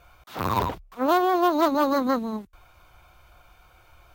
FrankenFurby Snoring
Samples from a FreakenFurby, a circuit-bent Furby toy by Dave Barnes.